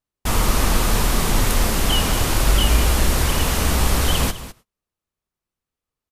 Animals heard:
American Robin